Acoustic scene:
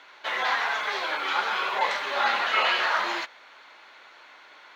crowded indoor